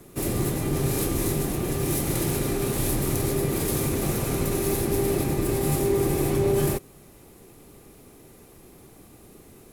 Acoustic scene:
subway station